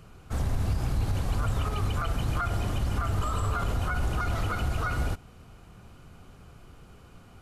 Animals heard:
Canada Goose, Northern Flicker